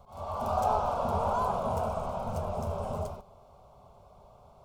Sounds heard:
crowd, human group actions